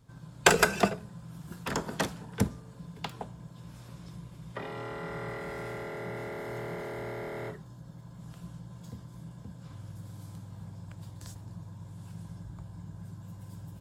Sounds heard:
coffee machine